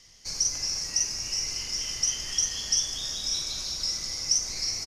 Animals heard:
Black-faced Antthrush, Dusky-throated Antshrike, Hauxwell's Thrush, Wing-barred Piprites